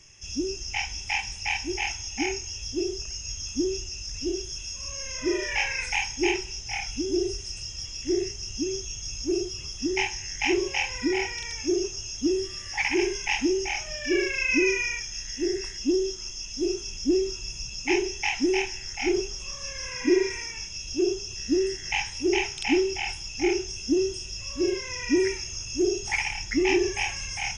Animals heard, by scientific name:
Boana raniceps, Leptodactylus labyrinthicus, Physalaemus albonotatus, Pithecopus azureus